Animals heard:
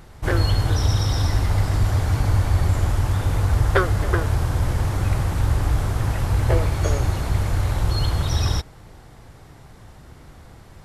American Robin, Eastern Towhee